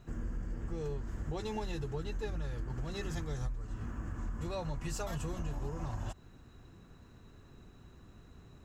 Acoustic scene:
car